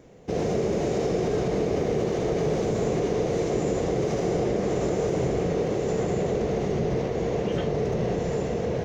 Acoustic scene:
subway